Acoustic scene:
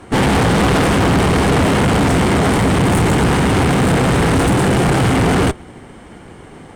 subway